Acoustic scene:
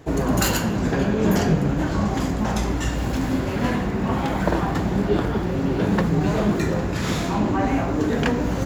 restaurant